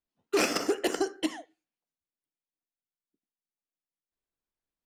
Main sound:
cough